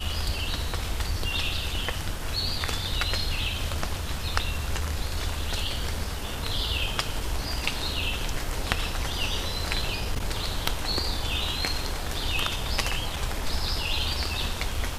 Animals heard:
Black-throated Green Warbler, Eastern Wood pewee, Red-eyed Vireo